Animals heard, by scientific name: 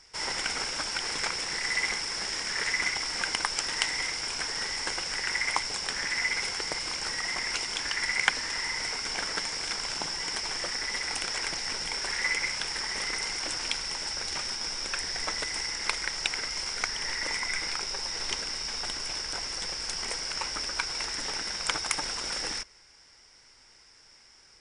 Boana albopunctata